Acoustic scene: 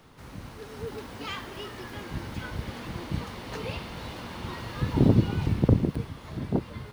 park